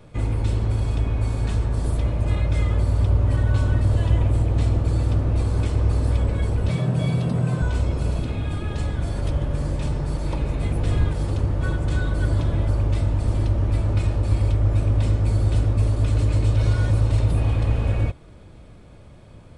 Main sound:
truck